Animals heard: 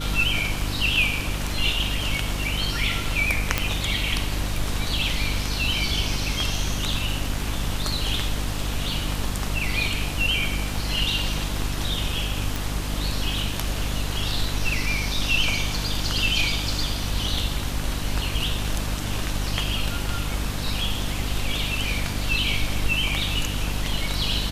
American Robin, Black-throated Blue Warbler, Ovenbird, Red-eyed Vireo, Rose-breasted Grosbeak